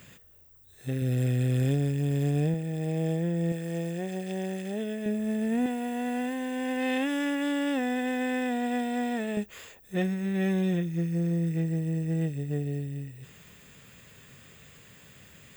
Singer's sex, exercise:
male, scales